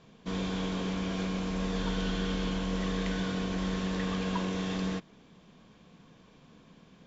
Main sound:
pump